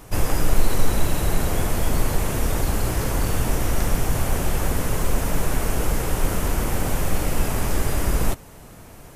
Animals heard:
Black-throated Green Warbler, Winter Wren